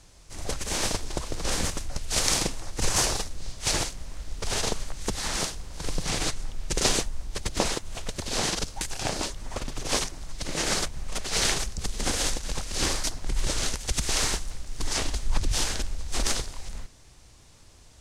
walking in snow
Just footsteps in snow. It's me, on my way to set some recording gear in a nearby shed.
Recorded with a TSM PR1 portable digital recorder, with external stereo microphones. Edited in Audacity 1.3.5-beta
cold, footsteps, moving, snow, walking, winter